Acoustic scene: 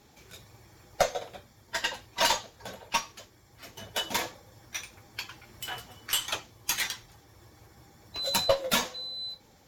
kitchen